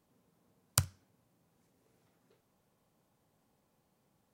The exe key on a laptop. Have fun.